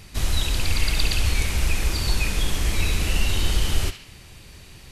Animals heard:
Apapane